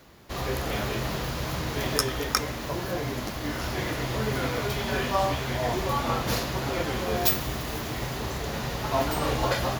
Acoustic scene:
restaurant